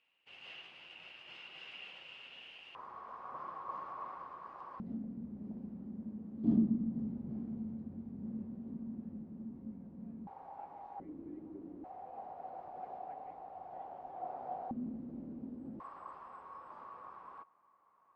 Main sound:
jackhammer